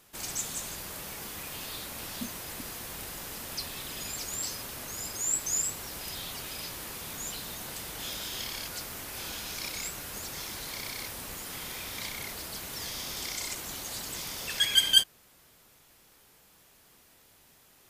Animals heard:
Red-cheeked Cordonbleu, Ring-necked Dove